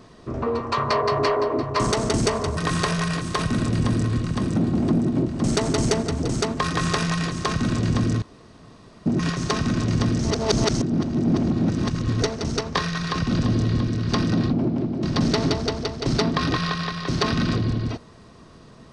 Tokyo - Drum Loop 1
Made from recordings from a drum museum in Tokyo. It's a one bar loop with effects thrown at it. Done in 2009 so I've idea what I did but has resonators, delays, distortion etc and lots of compression. Starts off relatively straight forward, gets dubby then ends up a drone. Recorded on a Zoom H4, mixed in Ableton Live. 117bpm
asian, delay, drum, dub, effect, japan, loop, percussion, sample, tokyo